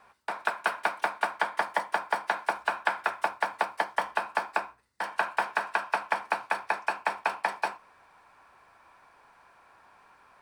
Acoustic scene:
kitchen